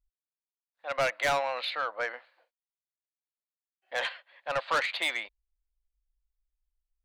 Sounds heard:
telephone, alarm